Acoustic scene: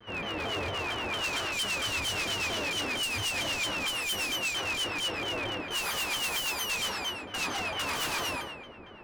kitchen